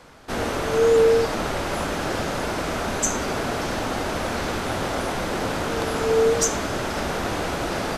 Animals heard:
Rufous-capped Warbler